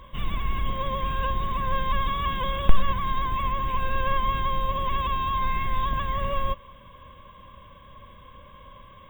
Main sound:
mosquito